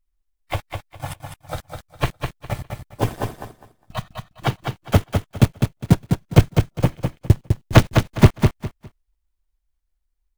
Soil Steps
Walking on grass. In my opinion could be also used for dirt, that why it's called "soil". You should play with volume on this one. Background noise removed as usual. Enjoy!
footsteps, feet, walking, grass, dirt, ground, soil, earth, steps, foot, walk, step, footstep